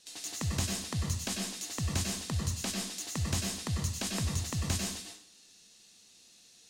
dnb beat 2 Normal 175
Typical drum'n'bass loop with punchy kick & snare with amen break in the back.
bass, break, beat, dnb, dance, drum, jungle, loop, processed, 2step